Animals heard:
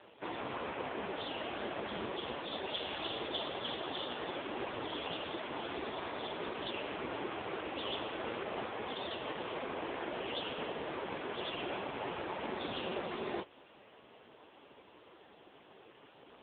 Black-throated Blue Warbler, Ovenbird, Red-eyed Vireo